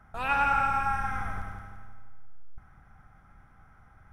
A simple short cry I use as death cry for